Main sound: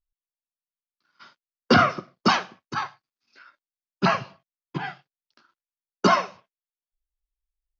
cough